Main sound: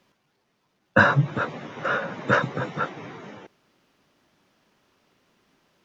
sigh